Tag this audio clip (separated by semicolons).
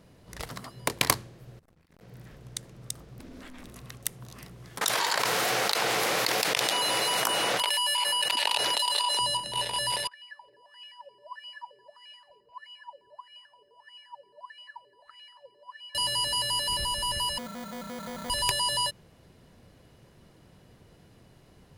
circuits; errors; machines; noises; rhythmic